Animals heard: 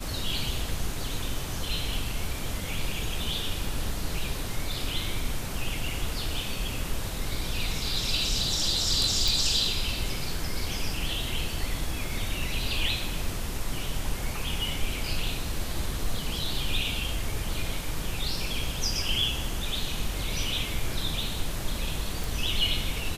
Eastern Wood pewee, Ovenbird, Red-eyed Vireo, Rose-breasted Grosbeak, Tufted Titmouse